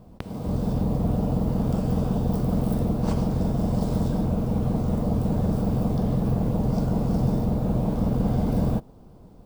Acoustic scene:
car